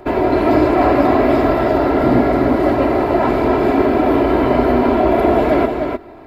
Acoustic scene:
crowded indoor